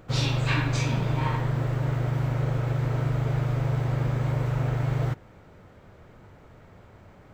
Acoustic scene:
elevator